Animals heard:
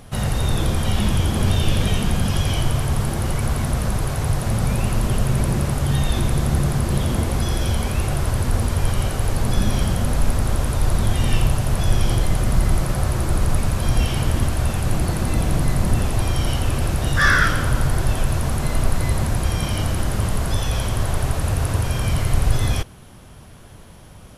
American Crow, Blue Jay